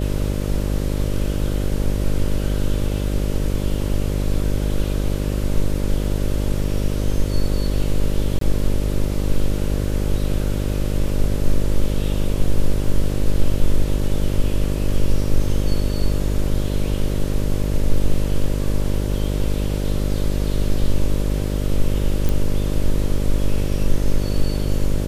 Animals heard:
Black-throated Green Warbler, Ovenbird